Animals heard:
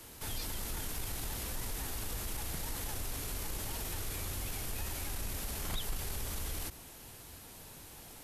Hawaii Amakihi